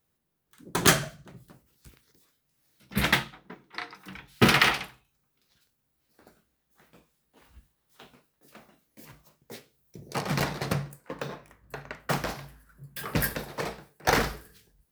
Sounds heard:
door open close, footsteps, wardrobe drawer open close, window open close